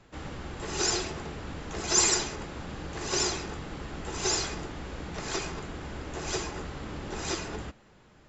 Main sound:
slide rail